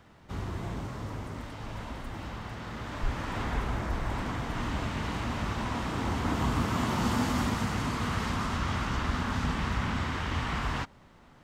Street Traffic
Ambient noise from the side of the road
passing-cars, field-recording, street